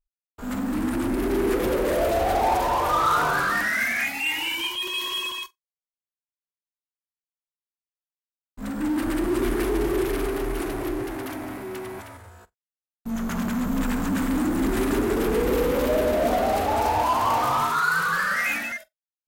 Riser particles x2 HZA 07-03-2019
Rising particles sound, abstract
abstract, effect, efx, fx, granular, particles, rise, riser, sfx, sound-effect